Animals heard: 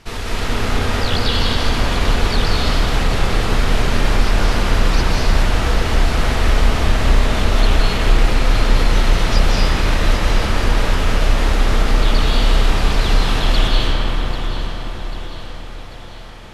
Eurasian Skylark, Hawaii Amakihi, House Finch, Red-billed Leiothrix